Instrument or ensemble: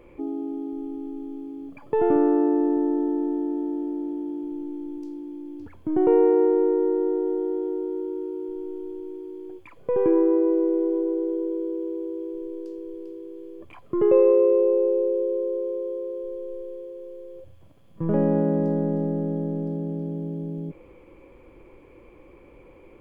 electric guitar